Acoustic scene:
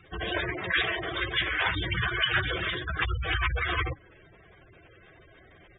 kitchen